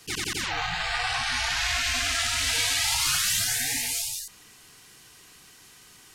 Exhausted laser jingle component